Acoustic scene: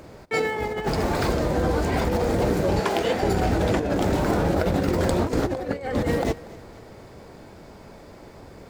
crowded indoor